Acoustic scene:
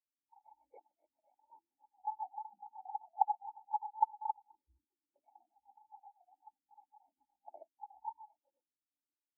restroom